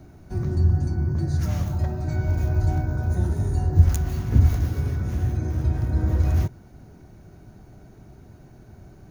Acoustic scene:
car